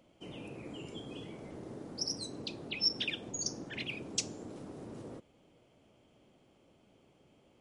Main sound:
bird chirp